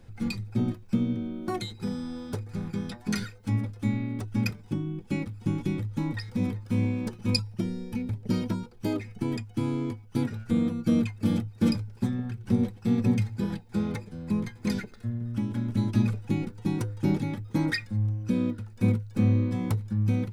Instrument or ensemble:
acoustic guitar